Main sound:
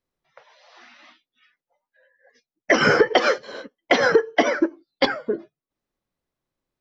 cough